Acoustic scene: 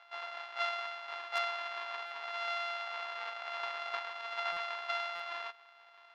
restaurant